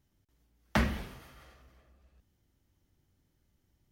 single foot stamp on wooden floor
A single foot stamp on a wooden floor
recorded with VoiceMemo on iphone 12 SE